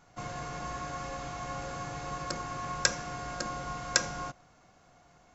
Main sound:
valve